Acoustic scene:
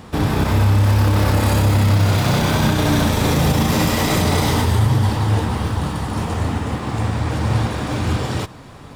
residential area